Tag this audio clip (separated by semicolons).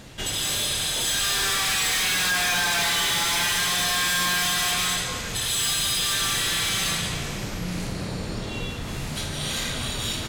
ambiance; ambience; constructing; field-recording; street